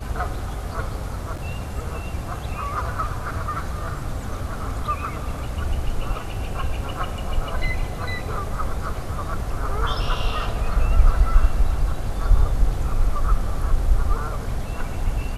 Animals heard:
Blue Jay, Canada Goose, Northern Flicker, Red-winged Blackbird, Tufted Titmouse, unidentified bird